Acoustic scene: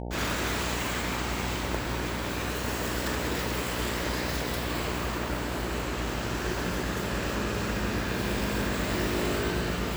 street